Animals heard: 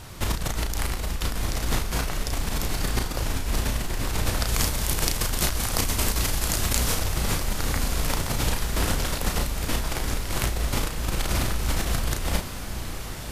Black-throated Green Warbler